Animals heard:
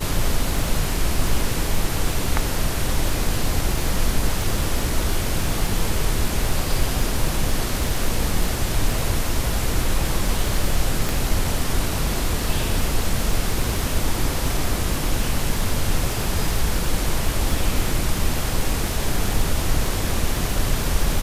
Black-throated Green Warbler